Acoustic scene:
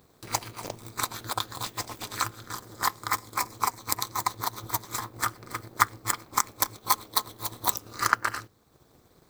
restroom